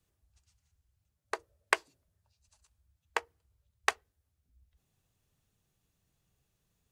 Coffee Cup On Table Bounce Lid Drop Rattle
preamp, studio-recording, Cup, Lid, UA, Coffee, On